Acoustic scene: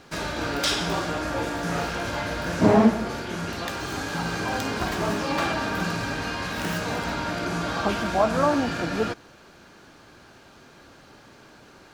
crowded indoor